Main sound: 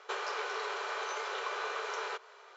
pump